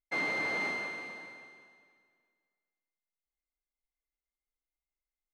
Blip Random: C2 note, random short blip sounds from Synplant. Sampled into Ableton as atonal as possible with a bit of effects, compression using PSP Compressor2 and PSP Warmer. Random seeds in Synplant, and very little other effects used. Crazy sounds is what I do.
110, acid, blip, bounce, bpm, club, dance, dark, effect, electro, electronic, glitch, glitch-hop, hardcore, house, lead, noise, porn-core, processed, random, rave, resonance, sci-fi, sound, synth, synthesizer, techno, trance